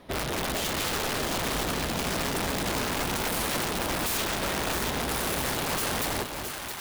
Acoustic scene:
subway station